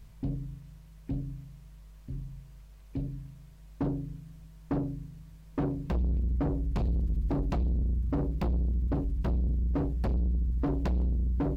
We tried to make the sound like a field recording with simple recorder from the early days of recorders and synths. So, it is meant to sound brutal. Perfection is boring to me.